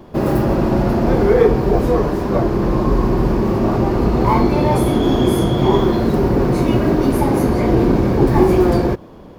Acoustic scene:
subway